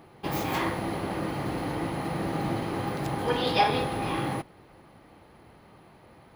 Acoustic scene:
elevator